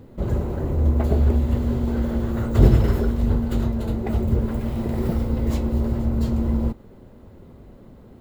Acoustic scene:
bus